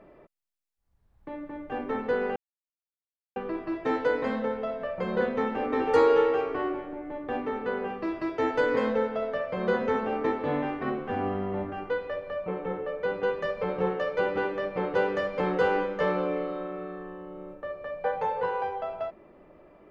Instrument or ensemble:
solo piano